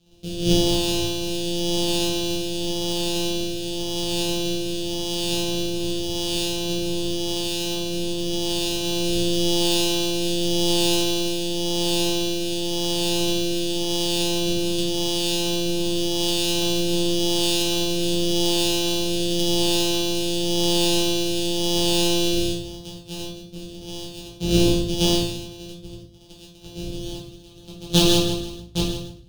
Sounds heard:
door open close, footsteps, light switch, running water, toilet flushing